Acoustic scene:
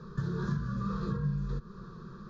cafe